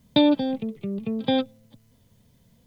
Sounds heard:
electric guitar, guitar, plucked string instrument, musical instrument, music